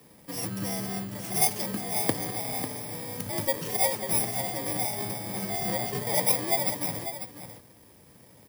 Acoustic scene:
crowded indoor